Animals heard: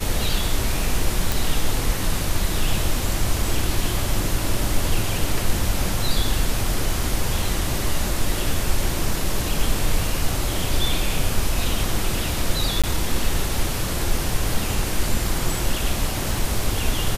Blackburnian Warbler, Blue-headed Vireo